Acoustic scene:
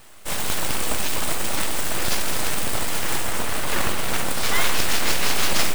park